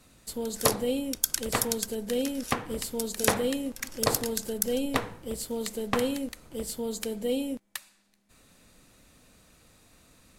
SoundScape GPSUK Ayesha,Ester&Rojin 5W
cityrings, galliard, soundscape